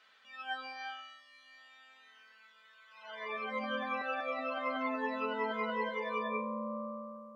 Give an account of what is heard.
Mind Ambient 14
This is the Nord Lead 2, It's my new baby synth, other than the Micron this thing Spits out mad B.O.C. and Cex like strings and tones, these are some MIDI rythms made in FL 8 Beta.
ambient, backdrop, background, electro, glitch, idm, melody, nord, rythm, soundscape